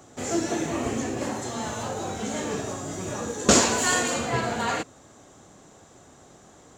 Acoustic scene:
cafe